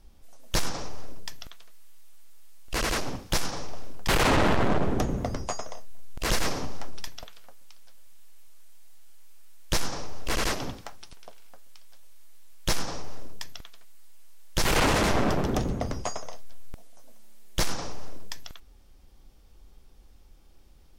day at the range
This is a homemade sound recording. I used sound effects created by myself and put them together in this recording. It is supposed to represent a shooting range, with the sounds of a .50 cal anti-materiel rifle, an m16 on 3-rounds burst, a Desert Eagle .50 AE, and a 9 mm pistol. features loading sounds as well.